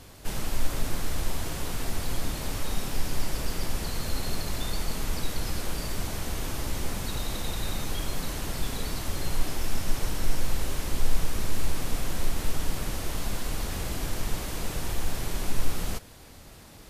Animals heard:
Winter Wren